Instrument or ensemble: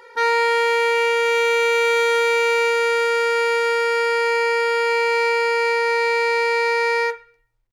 tenor saxophone